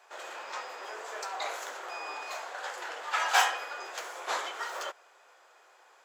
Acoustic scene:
crowded indoor